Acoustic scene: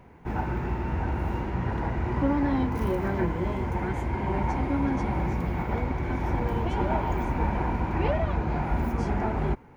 subway